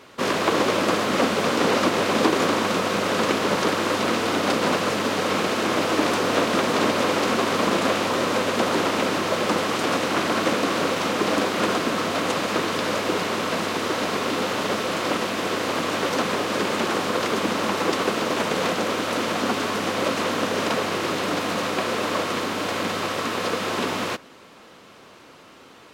Shepherd's Hut Rain
Rain on the roof of a remote shepherd's hut
england, hut, location, rain, remote, roof, shepherd, shower